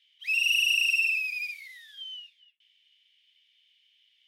A coach whistle recorded indoors in a quiet room using a Audio-Technica BP4029 MS Shotgun Mic into a Focusrite Scarlett 18i20 Gen 2. Only the center channel was used. Samples were cleaned up with spectral noise filtering in iZotope RX. They were trimmed, faded, and peak normalized to -3dB by batch process in Adobe Audition. No EQ or compression was applied.
Sound Design, Music Composition, and Audio Integration for interactive media. Based in Canberra, Australia.